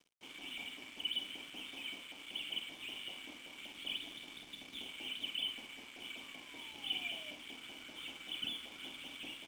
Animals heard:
American Crow, Chestnut-sided Warbler, Chipping Sparrow, Red-eyed Vireo